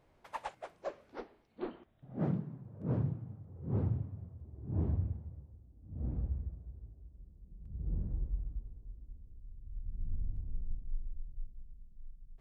Spinning down
Spinning getting slowed down
slow-down, slow-mo, slowmo, woosh, spin